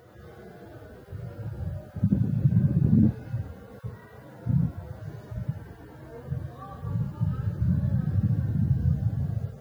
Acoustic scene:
residential area